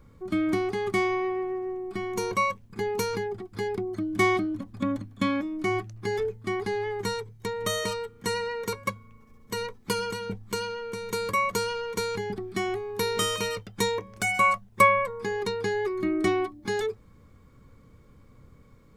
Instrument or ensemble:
acoustic guitar